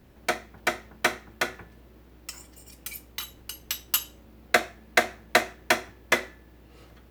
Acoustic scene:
kitchen